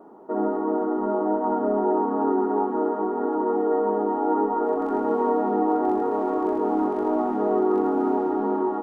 One in a series of strange ambient drones and glitches that once upon a time was a Rhodes piano.
ambient, drone, glitch, quiet, relaxing, rhodes, sound-design, synthesis